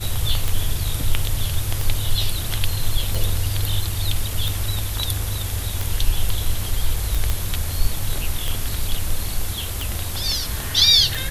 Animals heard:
Erckel's Francolin, Eurasian Skylark, Hawaii Amakihi